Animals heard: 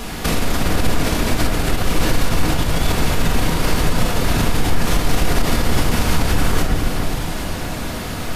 Yellow-bellied Flycatcher